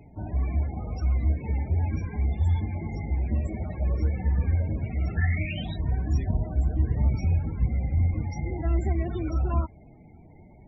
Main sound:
speech